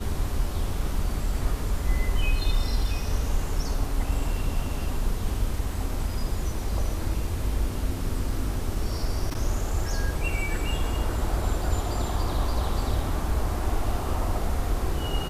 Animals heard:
Golden-crowned Kinglet, Hermit Thrush, Northern Parula, Ovenbird, Red-winged Blackbird